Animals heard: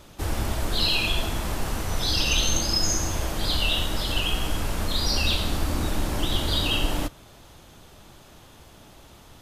Black-throated Green Warbler, Red-eyed Vireo